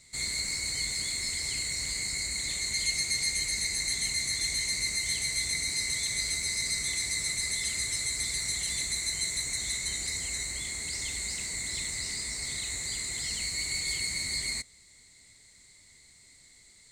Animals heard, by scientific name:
Tanna japonensis